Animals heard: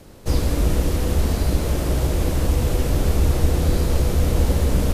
Hermit Thrush, Magnolia Warbler